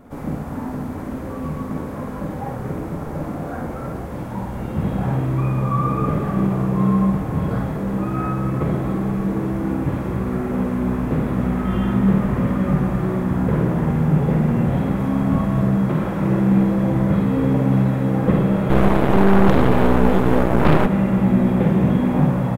distant concert, traffic, city hum in city center Vilnius Lithuania
Taken from a window, this is a soundscape in Vilnius old town, Lithuania. You can hear a concert happening far away, cars, and general city hum / noise.
far, general-noise, distant-concert, from-far, cityscape, vilnius, background, noise, distant-traffic, ambiance, field-recording, concert, street, city, ambient, live-music, atmosphere, city-hum, distant-live-music, soundscape, background-sound, music, traffic, town-center, ambience, city-noise